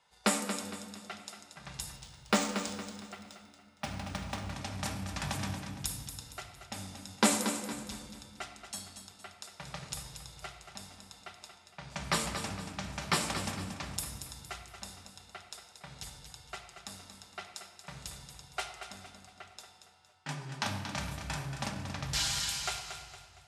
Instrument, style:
drum kit, latin